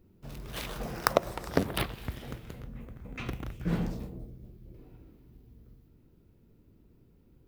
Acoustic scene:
elevator